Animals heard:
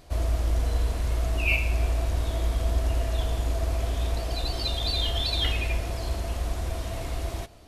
Veery